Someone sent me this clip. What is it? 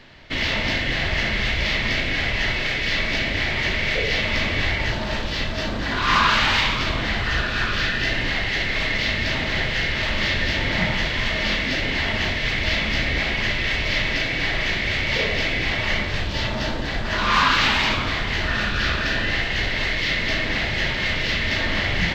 A factory sound simulated with brush-teeth sound loop samples. Processed with DSP-Quattro X.